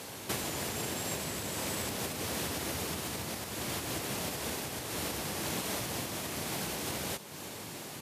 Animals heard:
Golden-crowned Kinglet